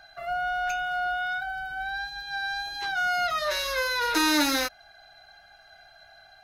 this is the original recording of the noise selected and broadcasted by SWR2 - Radio Baden-Baden, one week ago:
creak, creaking, door